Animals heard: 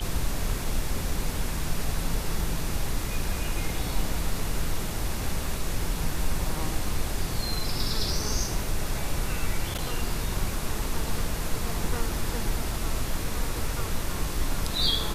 Black-throated Blue Warbler, Blue-headed Vireo, Swainson's Thrush